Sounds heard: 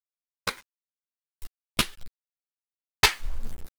clapping, hands